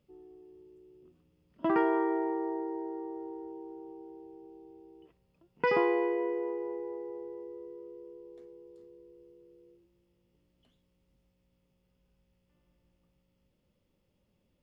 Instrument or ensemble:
electric guitar